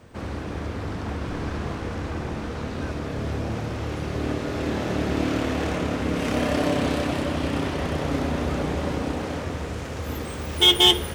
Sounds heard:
motor vehicle (road), vehicle